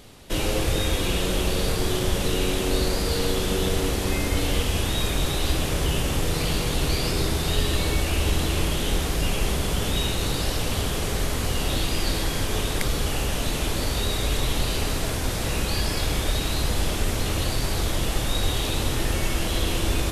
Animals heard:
American Robin, Eastern Wood-Pewee, Red-eyed Vireo